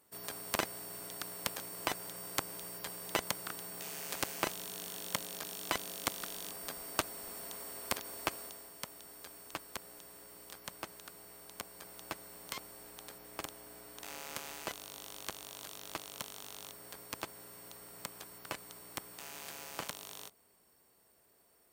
Iphone 7 Electrical sounds
Iphone 7 electromagnetic sounds
LOM Elektrosluch 3+ EM mic
coil, electromagnetic, pick-up, unprocessed, electrical, noise, appliance